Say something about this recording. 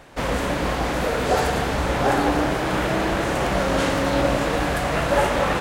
Place Soundsphere
A Bruxelles place, a Wednesday evening.
ambience, ambient, background, field-recording, soundscape